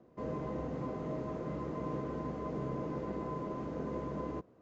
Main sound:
fan